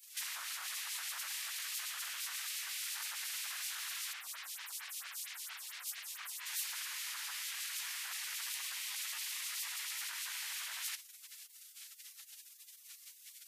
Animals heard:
Red-eyed Vireo